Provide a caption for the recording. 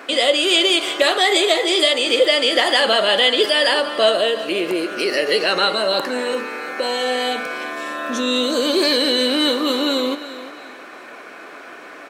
Carnatic varnam by Ramakrishnamurthy in Sahana raaga
Varnam is a compositional form of Carnatic music, rich in melodic nuances. This is a recording of a varnam, titled Karunimpa Idi, composed by Tiruvotriyur Thiyagaiyer in Sahana raaga, set to Adi taala. It is sung by Ramakrishnamurthy, a young Carnatic vocalist from Chennai, India.
carnatic-varnam-dataset, iit-madras, carnatic, music, compmusic, varnam